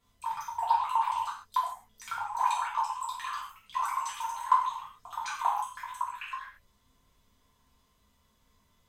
Water Pouring 2
The sound of filling a glass of water